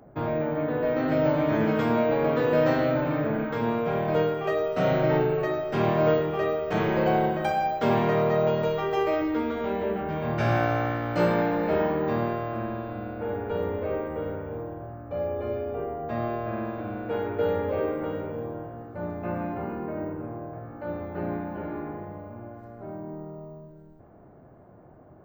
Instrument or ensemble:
solo piano